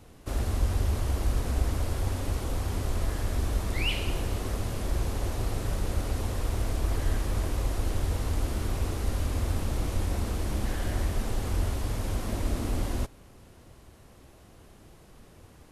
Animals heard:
Great Crested Flycatcher